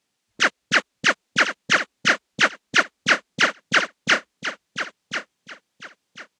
Shooting Laser
Space, Laser